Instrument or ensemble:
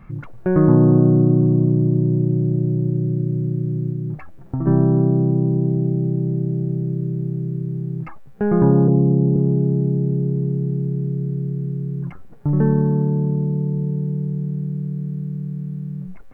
electric guitar